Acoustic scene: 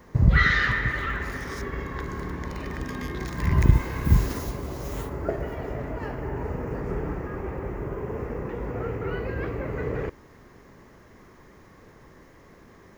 residential area